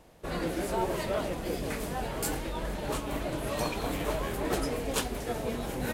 amb market-lively-belgrade
Lively market ambiance in Belgrad, people talking, crowd, field-recording 2010, recorded with Zoom H4n